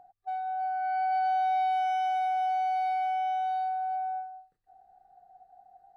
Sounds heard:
wind instrument and woodwind instrument, musical instrument, music